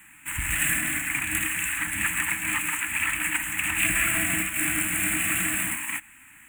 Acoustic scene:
kitchen